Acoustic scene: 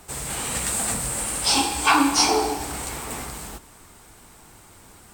elevator